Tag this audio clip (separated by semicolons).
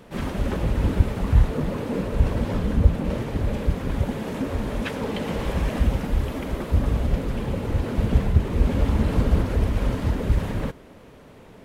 field-recording; ambient; sailing; sailboat